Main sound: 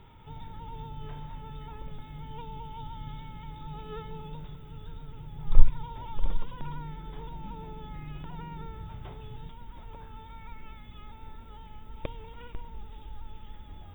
mosquito